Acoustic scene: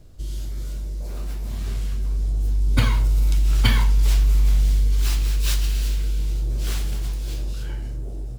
elevator